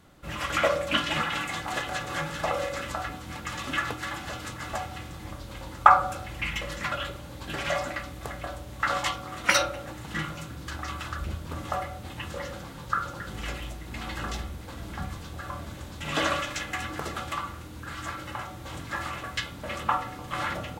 Radiator - Fills up with water
Hollow metallic liquidy sound of radiator filling up. Miscellaneous clicks and pops.
water, liquid, fills